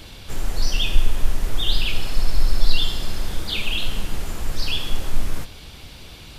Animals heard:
Blackburnian Warbler, Pine Warbler, Red-eyed Vireo